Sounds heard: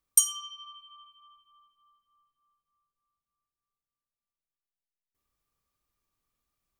glass